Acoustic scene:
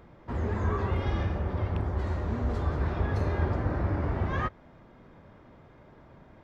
residential area